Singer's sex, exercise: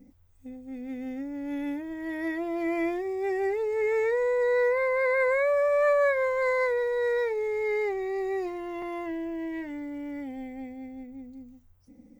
male, scales